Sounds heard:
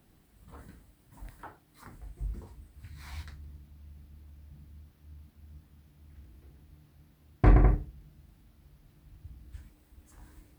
footsteps, wardrobe drawer open close